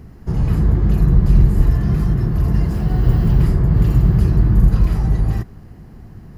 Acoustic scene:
car